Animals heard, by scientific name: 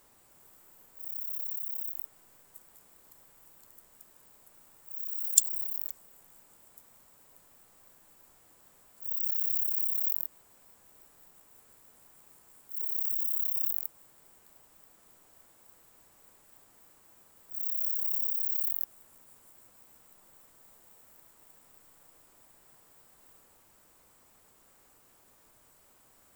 Platycleis iberica